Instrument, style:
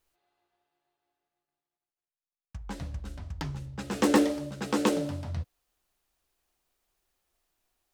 drum kit, pop